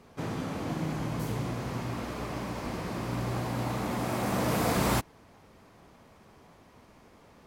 4ch surround recording of the Ulica branitelja Dubrovnika in Dubrovnik / Croatia. It is early afternoon in high summer, lots of traffic, cars scooters, buses and pedestrians, are passing.
Recorded with a Zoom H2.
These are the FRONT channels of a 4ch surround recording, mics set to 90° dispersion.